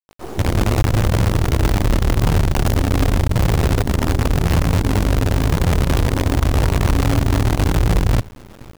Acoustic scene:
bus